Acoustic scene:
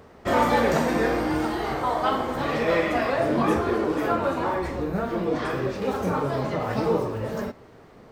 crowded indoor